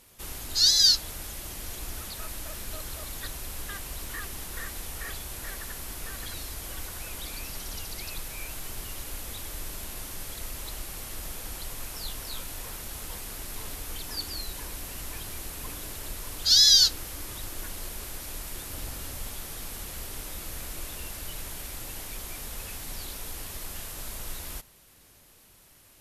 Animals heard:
Erckel's Francolin, Hawaii Amakihi, Red-billed Leiothrix